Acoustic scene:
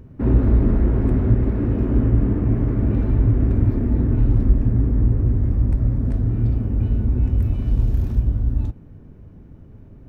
car